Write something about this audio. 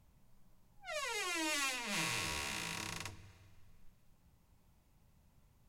door squeak 01
A wooden room door opening without slam.